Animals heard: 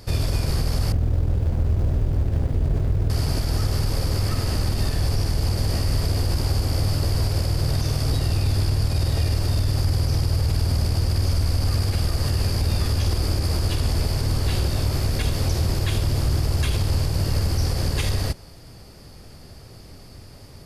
American Crow, Blue Jay, Common Grackle